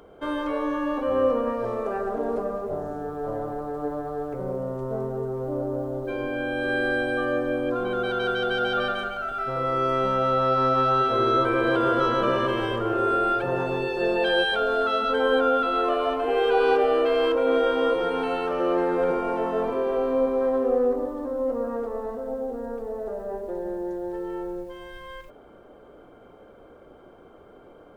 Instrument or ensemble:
wind octet